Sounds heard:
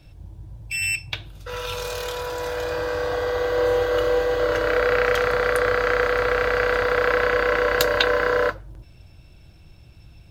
coffee machine